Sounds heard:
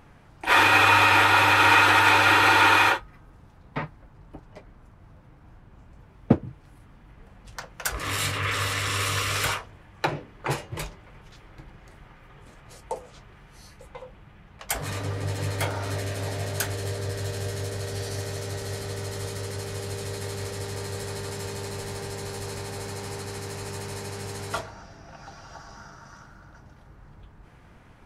coffee machine